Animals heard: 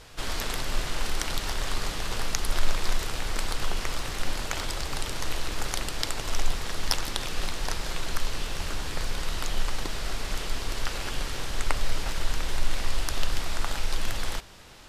Red-eyed Vireo